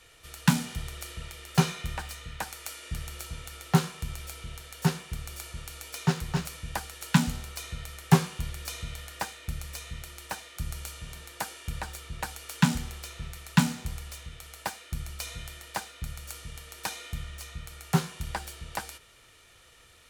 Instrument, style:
drum kit, latin